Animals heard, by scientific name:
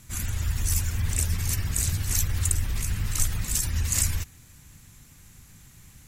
Chorthippus brunneus